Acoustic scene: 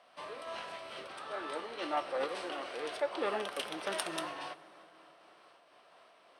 crowded indoor